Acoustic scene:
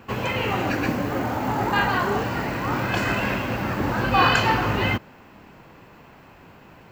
park